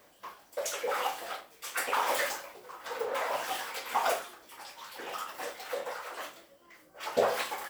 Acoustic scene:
restroom